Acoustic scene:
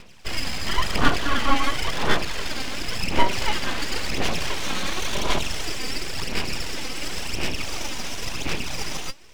subway station